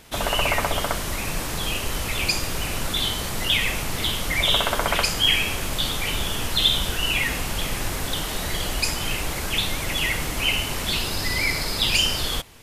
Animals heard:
Black-headed Grosbeak, Northern Flicker, Orange-crowned Warbler